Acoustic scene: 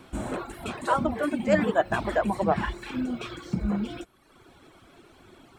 restaurant